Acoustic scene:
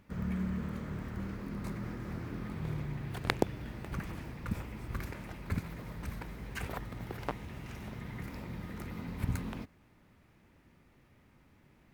residential area